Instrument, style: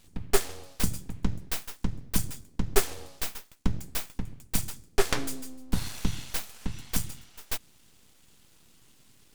drum kit, hiphop